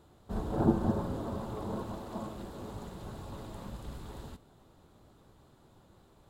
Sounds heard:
thunder, thunderstorm